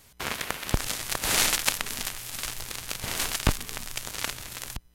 Record noise recorded in cool edit with ION USB turntable.
noise, vinyl